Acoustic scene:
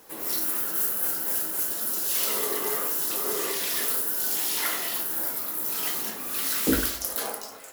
restroom